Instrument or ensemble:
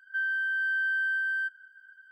clarinet in bb